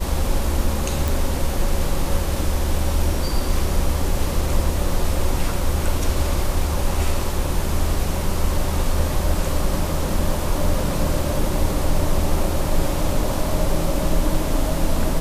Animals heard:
Black-throated Green Warbler